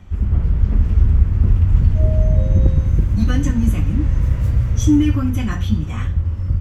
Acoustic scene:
bus